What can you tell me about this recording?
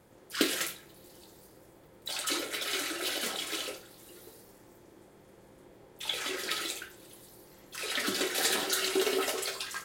Dumped some old homemade soup out and decided, hey, this is a good chance to make a sound file :)
Great for someone being sick [out of either end]; simply add your own grunts and groans or whatever...